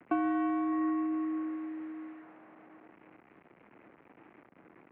2 octave g, on a nylon strung guitar. belongs to samplepack "Notes on nylon guitar".